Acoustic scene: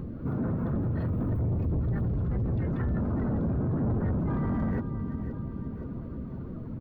car